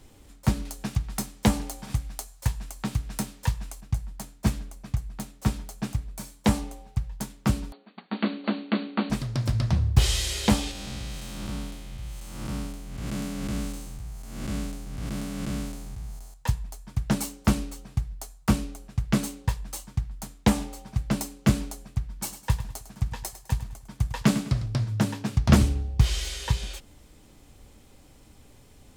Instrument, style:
drum kit, dance